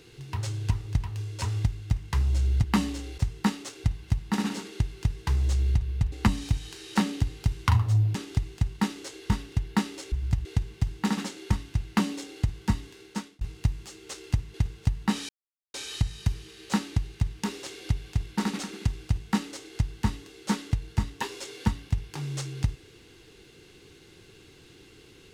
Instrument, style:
drum kit, latin